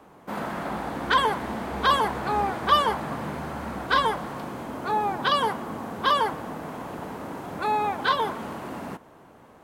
Seagull City
Recording of some seagulls on my roof and traffic on background.